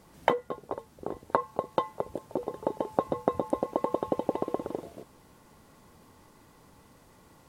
Rolling Can 28
Sounds made by rolling cans of various sizes and types along a concrete surface.